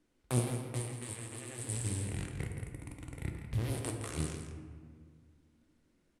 Farts Fake 001.
fake, fart, rectum, bowel, funn, rectal, funny, farts, smell, brew, amek, macabre, breaking, trump, gass, weird